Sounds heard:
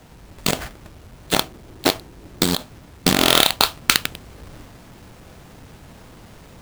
fart